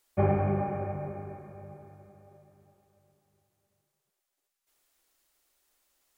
FX evil sting
An orchestral music sting with thunder, for the appearance of a villain or evil threat. Music composed and played on a Korg Krome. The thunder component is similar to the old classic BBC taped thunder effect. Mastered with Adobe Audition CS6.
evil, music-sting